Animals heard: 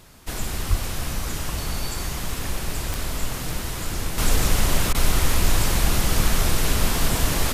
Black-throated Green Warbler